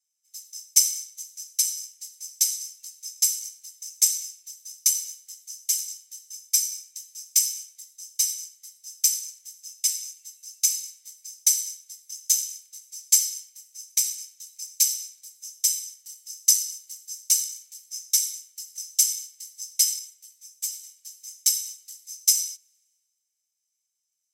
We are the world - tambourines
I made a drum recording of We are the world, and this is the tambourine track for it. Two different rhythms, on the snare in the middle of the song, and 1/16ths with backbeat accentuation in the end (after the key change).
There is also a drums track and handclap track for the song, synced.